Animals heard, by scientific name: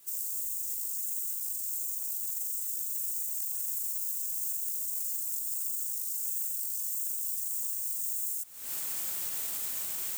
Stauroderus scalaris